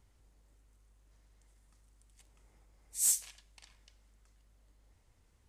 Opening a soda bottle.